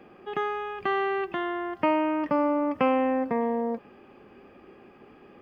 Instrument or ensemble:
electric guitar